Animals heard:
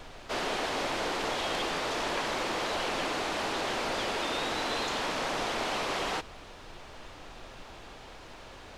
Eastern Wood pewee